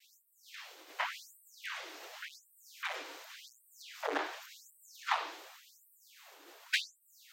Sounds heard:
footsteps, light switch